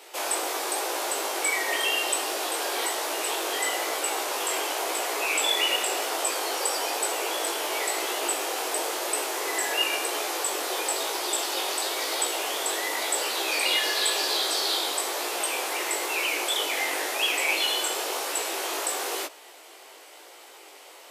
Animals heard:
Black-throated Blue Warbler, Eastern Wood pewee, Ovenbird, Rose-breasted Grosbeak, Unknown Mammal, Wood Thrush